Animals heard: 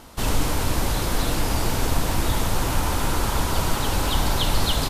Ovenbird